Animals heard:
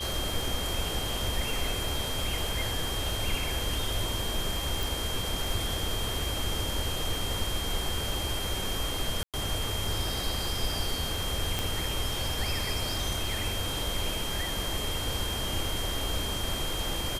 Black-headed Grosbeak, Hermit Warbler, Orange-crowned Warbler